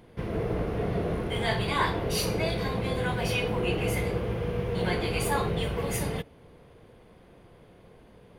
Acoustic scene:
subway